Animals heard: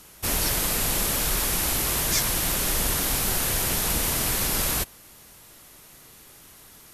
Hawaii Amakihi